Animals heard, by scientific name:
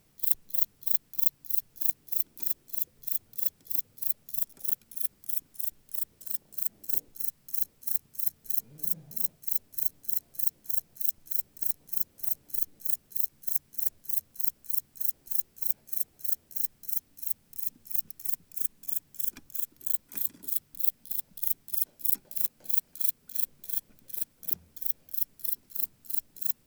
Metrioptera brachyptera